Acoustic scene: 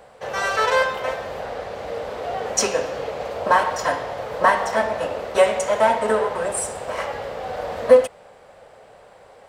subway station